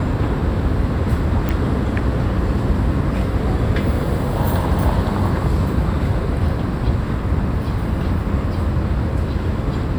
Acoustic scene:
residential area